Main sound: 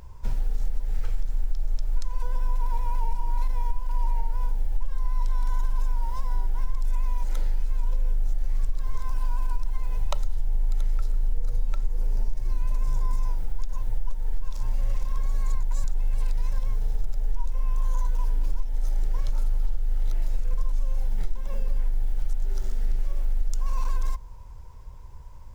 mosquito